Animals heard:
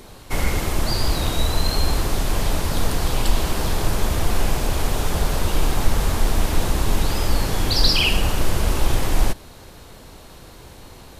Blue-headed Vireo, Eastern Wood pewee, Ovenbird, White-breasted Nuthatch